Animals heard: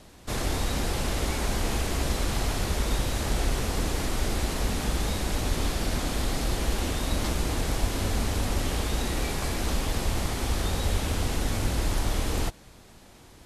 Eastern Wood-Pewee, Wood Thrush